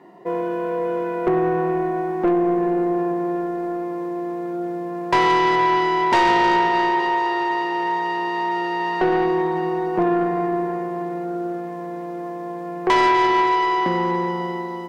Circuit 7 - Keys 2
Synth Loop
124 BPM
Key of F Minor
lofi, psychedelic, loop, bass, industrial, oregon, electronic, synth, downtempo, experimental, synthesizer, evolving, noise, sample, portland, ambient, processed, hardware, music, percussion, dark, dance, analog, beat, digital, electronica